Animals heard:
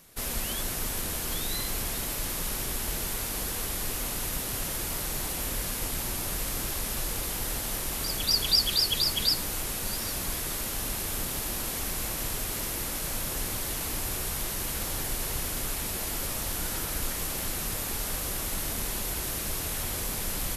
Hawaii Amakihi